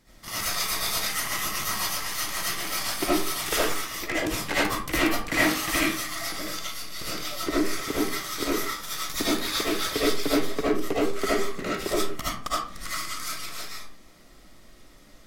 SonicSnap SASP PolJoanEulalia
Field recordings from Santa Anna school (Barcelona) and its surroundings, made by the students of 5th and 6th grade.
5th-grade, spain, sonicsnaps, cityrings, santa-anna